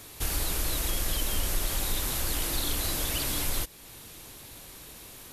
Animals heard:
Eurasian Skylark